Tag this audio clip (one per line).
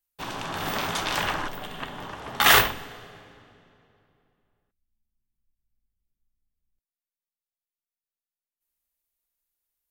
chains
dry